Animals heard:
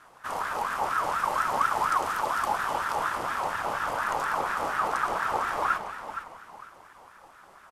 Canada Goose, Mallard